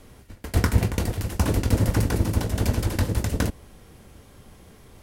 Playing with the ball. hitting, kicking and swelling. Recorded with Zoom H1 build-in stereo microphones.
ball, hit, kick